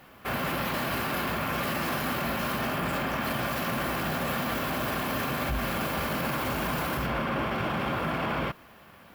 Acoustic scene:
kitchen